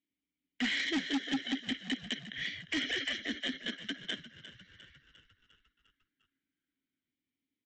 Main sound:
laughter